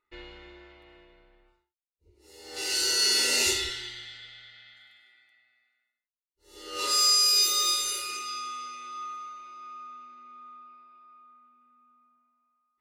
Cinematic Cymbal Screams 1
Scary cymbal-played-with-bow-sounds (Part 1)
cymbal, scream, drama, spooky, fear, horror, scary, suspense, effect, bow, movie, sfx, fx